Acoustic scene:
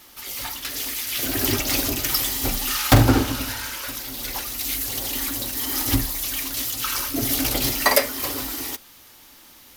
kitchen